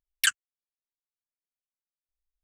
Menu Tick
Crisp slightly wet tick ideal for interface toggle, passive selection or timer tick.